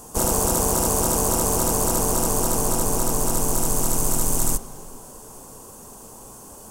On spectroscope the sample displays animation of rotating alarm-clock. Sample done by programming position of samples. Programming done in AMOS Amiga Basic on Unix Amiga Emulator UAE.
alarm-clock, animation, bell, clock, spectroscope, time